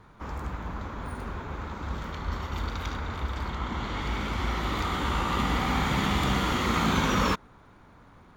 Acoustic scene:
residential area